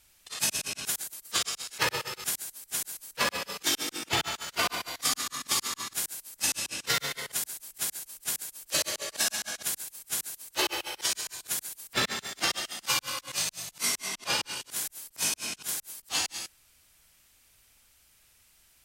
Hi-Hat modular morph